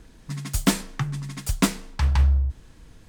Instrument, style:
drum kit, funk